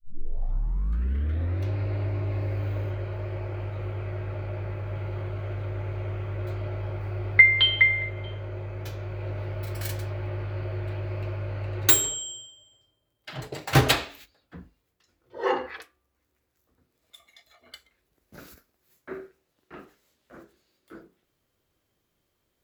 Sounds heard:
cutlery dishes, footsteps, microwave, phone ringing